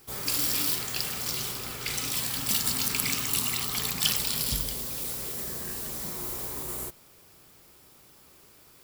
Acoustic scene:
restroom